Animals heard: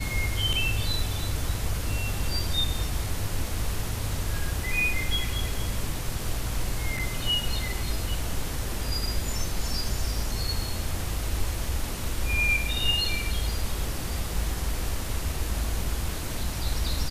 Black-throated Green Warbler, Hermit Thrush, Ovenbird